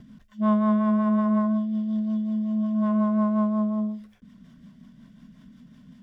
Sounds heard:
wind instrument and woodwind instrument, musical instrument, music